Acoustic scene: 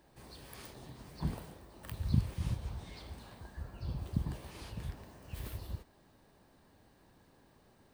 park